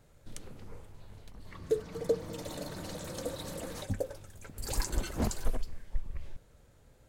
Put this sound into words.
nalévání vody
hot, water